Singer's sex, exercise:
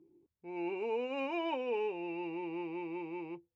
male, arpeggios